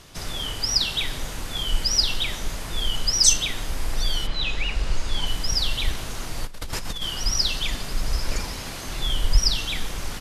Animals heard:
Rufous-breasted Wren